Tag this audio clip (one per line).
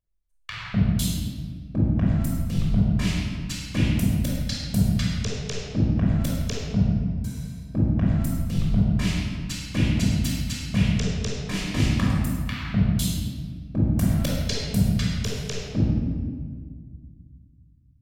atmos
ambient
Loop
soundtrack
ambience
cool
atmosphere
soundscape